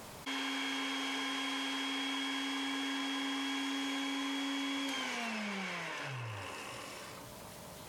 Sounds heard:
domestic sounds and home sounds